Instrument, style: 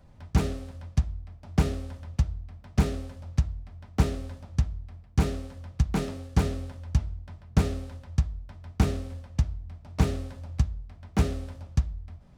drum kit, rock